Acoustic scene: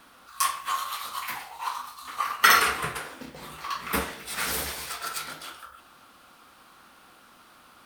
restroom